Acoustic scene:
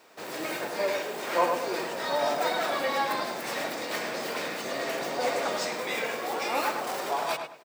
crowded indoor